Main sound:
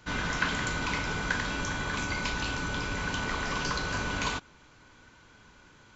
pump